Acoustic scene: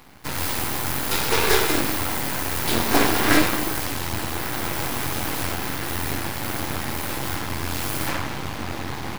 restaurant